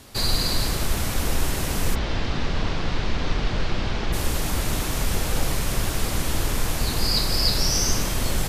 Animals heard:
Black-throated Blue Warbler, Pine Warbler